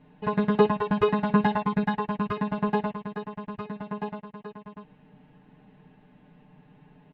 TR LOOP 0202
PSY TRANCE LOOP
trance, loop